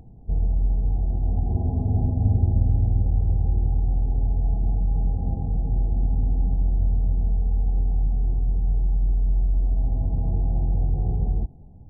Atmospheric Rumble Drone
Just an Ambient Track that I made for a short film of mine. Not really a musician or anything but I just thought I'd share.